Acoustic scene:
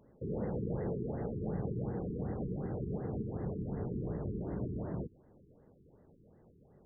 subway